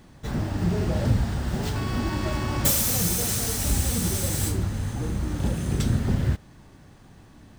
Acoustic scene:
bus